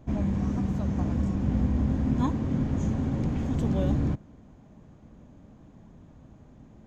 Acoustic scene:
bus